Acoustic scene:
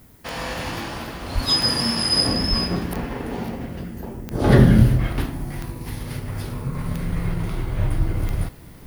elevator